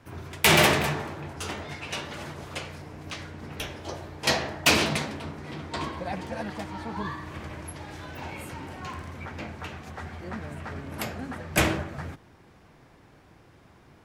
metal sheet cover down rattle lock up outdoor street corner water faucet Palestine Gaza 2016
cover, lock, metal, outdoor, sheet